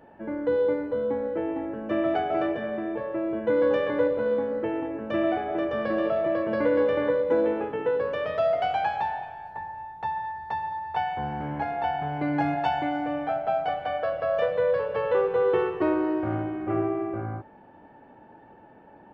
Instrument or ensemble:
solo piano